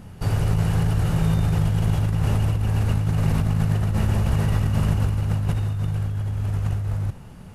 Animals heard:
Brown-headed Cowbird, Northern Flicker